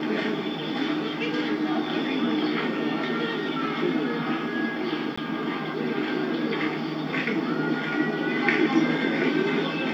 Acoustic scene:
park